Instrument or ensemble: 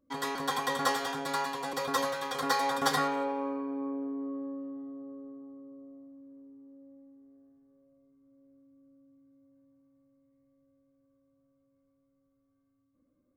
dan tranh